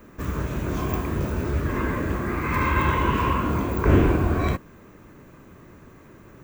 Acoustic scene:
residential area